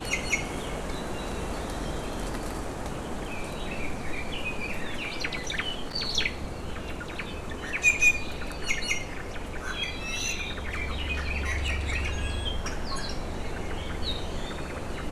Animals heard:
Iiwi, Omao, Red-billed Leiothrix